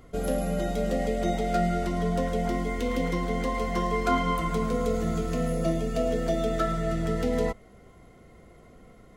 Backround Soundtrack
ambience, sentimental, zimmer, atmosphere, background-sound, hans, background, atmos, license, ambient, ambiance, music, atmo, misterbates, soundscape, calm, free